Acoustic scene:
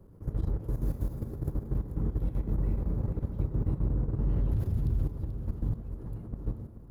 car